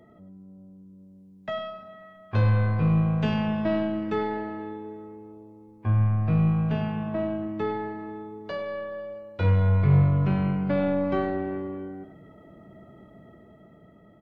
melanchonic piano
A small piece of piano music for various purposes. created by using a synthesizer and Recorded with MagiX studio. Edited with audacity.
background, piano, melanchonic